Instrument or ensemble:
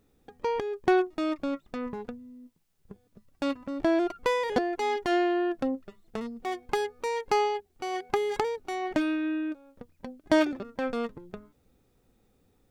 acoustic guitar